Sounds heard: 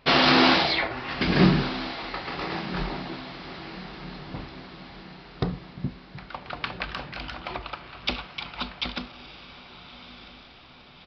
keyboard typing, vacuum cleaner